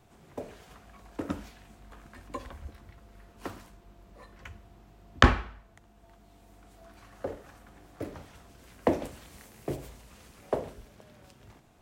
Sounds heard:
footsteps, wardrobe drawer open close